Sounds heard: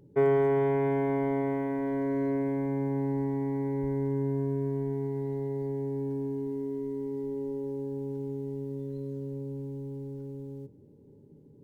piano, keyboard (musical), musical instrument, music